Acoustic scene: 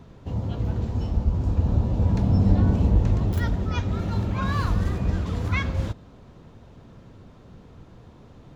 residential area